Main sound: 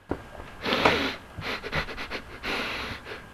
sniff